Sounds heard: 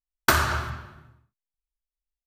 thump and thud